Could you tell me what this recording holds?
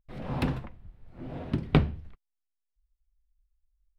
Draw Open Close 1
A wooden draw opened and closed.